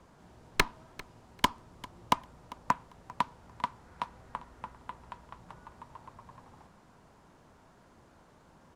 Out on the patio recording with a laptop and USB microphone. A racquetball bouncing naturally after being dropped.
ball, outdoor, atmosphere, patio